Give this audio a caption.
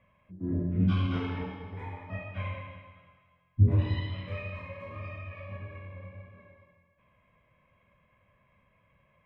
What is wrong with these kittens??! o_o
Don't mess with them, I think they're from hell.
This used to be a guitar once. I love my Pod x3.